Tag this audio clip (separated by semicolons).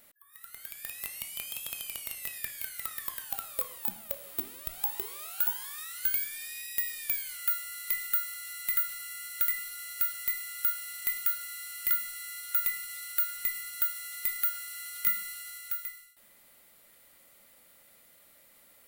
alesis; micron; synthesizer; blips